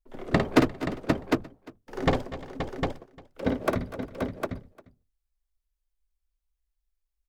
Vehicle Car Peugeot 308 Door Open Mono
Door Opening Interior (x3) - Peugeot 308.
Gear: Rode NTG4+.